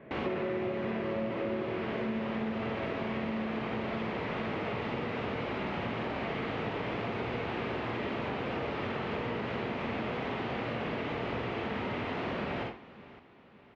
One in a small series of chords and notes from a digital synthesizer patch I made. A little creepy perhaps with some subtle movement to keep things interesting.
quiet, ambient, digital, atmosphere, sound-design